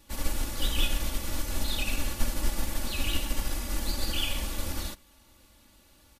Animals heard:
Ovenbird, Red-eyed Vireo